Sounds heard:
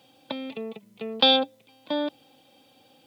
electric guitar, guitar, plucked string instrument, musical instrument, music